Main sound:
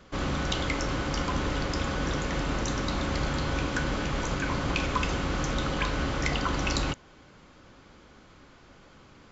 pump